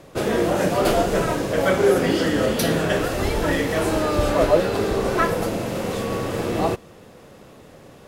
2012 instabul street zoom h1
city, field-recording, instanbul, people, street, turkey